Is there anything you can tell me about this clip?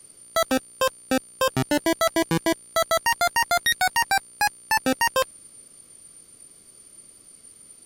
Provided 1 Pattern 2
chiptunes, drumloops, cheap, 8bit, glitch, videogame, gameboy, nanoloop